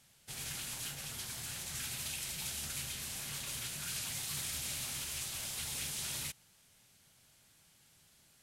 DM House Sounds 002 Shower
Taking a shower in a bathtub in a very small bathroom.
foley, h4n, small, bath, human, zoom, shower, bathroom